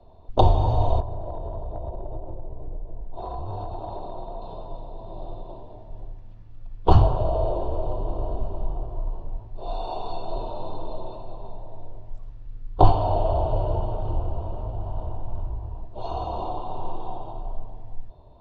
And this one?
Darth Vader Breathing
Just did a breathing exercise in the mic :D